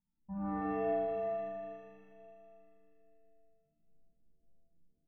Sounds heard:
bowed string instrument, musical instrument, music